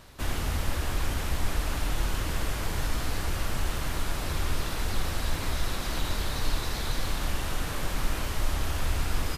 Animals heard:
Black-throated Green Warbler, Ovenbird